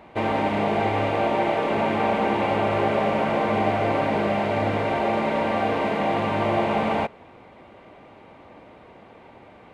Dramatic choir 2
Deep and dark dramatic choir with alot of disonances. Devilish in it's design. Reminds of a cursed church or something.
choir, dark, deep, disonantic